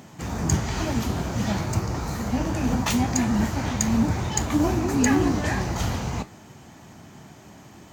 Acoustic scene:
park